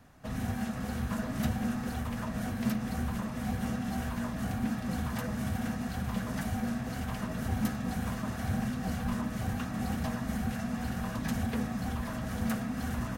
cross-trainer piezo
exercising on a cross-trainer at medium speed.
2x piezo-> TC SK48.
cardiovascular, cross-trainer, exercise, exercising, fitness, health, healthy, machine, Piezo, stereo, workout, workout-machine